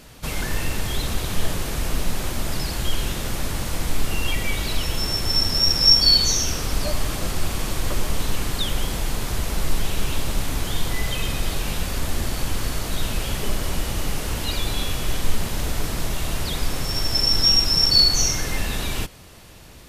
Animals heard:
Black-throated Green Warbler, Blue-headed Vireo, Wood Thrush